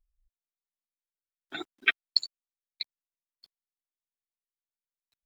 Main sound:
cough